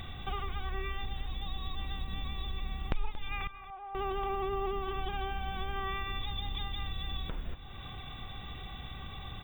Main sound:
mosquito